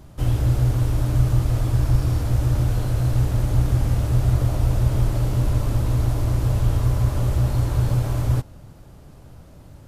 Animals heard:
Black-throated Green Warbler